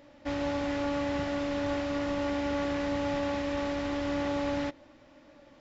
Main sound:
fan